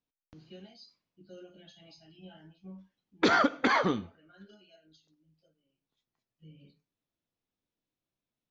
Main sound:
cough